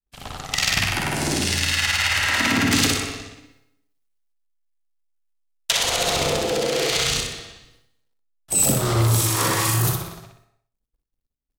Alien/Robot Sounds
Made with sylenth 1, loads of effects and some foley stuff.
Abstract, Alien, Electric, Glitch, Robot, robotic, Sci-fi, Sound, Sound-Design, space, Synthesizer, Technology, Weird